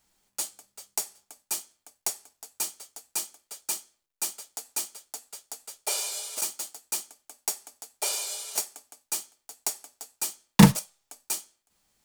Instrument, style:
drum kit, rock